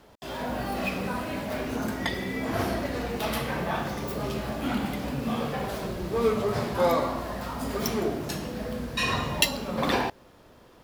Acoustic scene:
crowded indoor